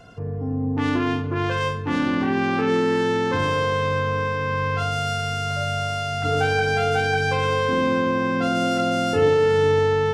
A melancholic but rhythmic theme that heavily features keyboard.